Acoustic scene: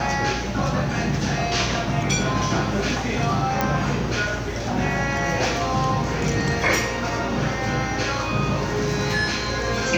crowded indoor